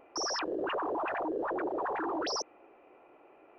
Another sound test rendering from vst host running audio synth freeware. Forget which one. Makes the trendy random but monotonous sounds the kids love.